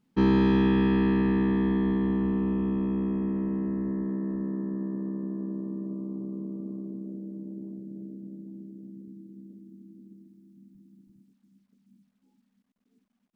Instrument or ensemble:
harpsichord